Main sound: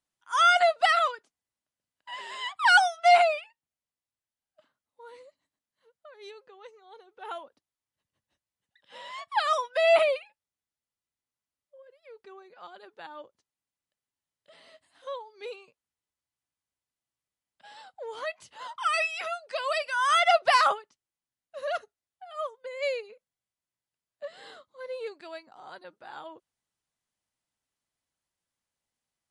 crying